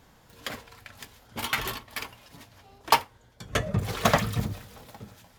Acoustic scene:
kitchen